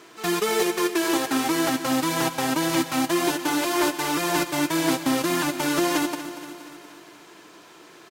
112-dance-at-the-barn
dance riff loop 112bpm